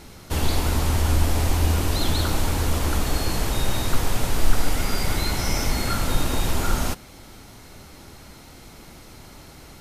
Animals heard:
American Crow, Black-capped Chickadee, Black-throated Green Warbler, Brown Creeper, Red-eyed Vireo